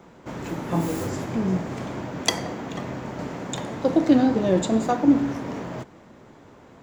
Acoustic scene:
restaurant